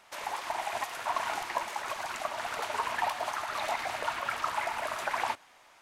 Water creek
Stereo recording of water running by in a creek. From the stereo microphone on the Nikon 1 while shooting video just above the surface.
slpash, slosh, water, bubble, trickle, stream, creek